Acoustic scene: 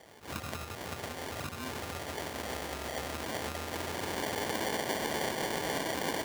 street